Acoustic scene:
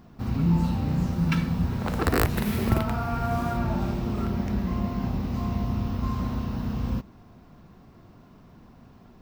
cafe